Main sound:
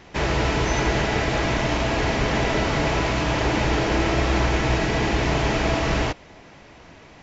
fan